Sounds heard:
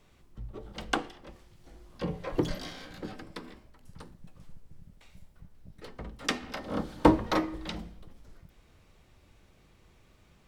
door, domestic sounds and home sounds